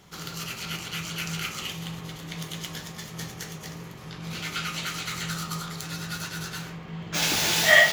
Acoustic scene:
restroom